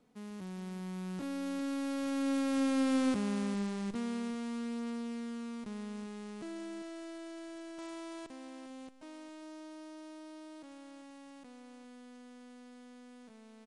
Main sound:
rooster crow